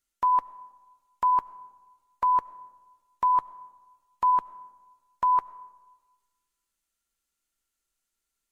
Classic 'pre-movie countdown' beeps sound effect.
beeps, countdown, high, movie, pitch